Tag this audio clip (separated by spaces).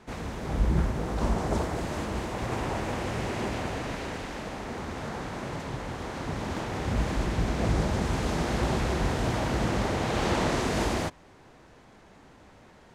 waves beach flickr rumble crushing water field-recording ocean